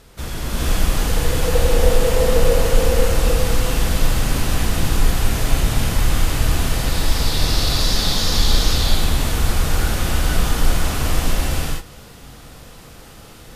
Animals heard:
Ovenbird, Pileated Woodpecker